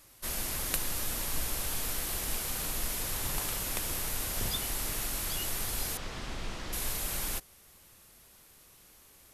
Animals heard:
Hawaii Amakihi